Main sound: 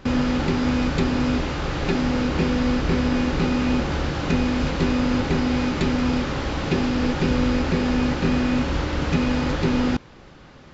slide rail